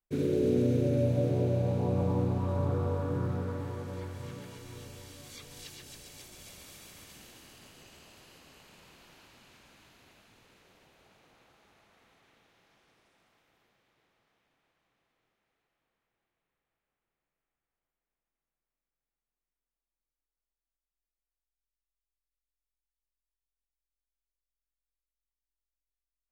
Arcane temple
hz, ambiance, minor, temple, cosmos, many, atmos, voices, D, noize, 432, glitch, ambience, soundscape, space